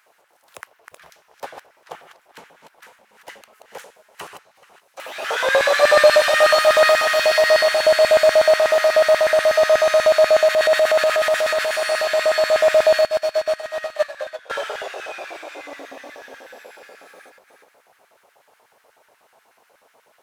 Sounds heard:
footsteps, vacuum cleaner